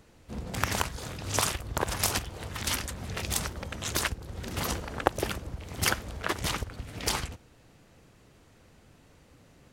Footsteps Walking Boot Mud and Twigs
A selection of short walking boot sounds. Recorded with a Sennheiser MKH416 Shotgun microphone.
cracking, foley, footsteps, mud, outdoors, sfx, squelch, twigs, walkingboots